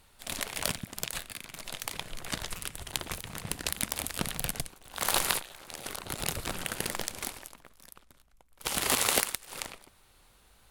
Chipbag and eating chips
Miked at 3-4" distance.
Bag of chips compressed and crushed; chips eaten.